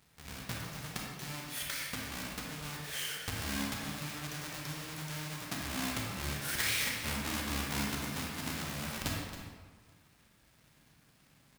A bass beat of me Beatboxing
bass, dark, low, drum, hard, vocal, Beatbox, beat, Kick